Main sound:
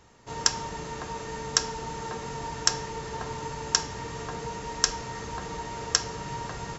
valve